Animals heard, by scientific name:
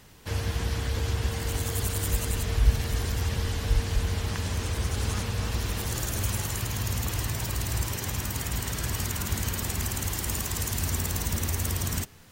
Omocestus viridulus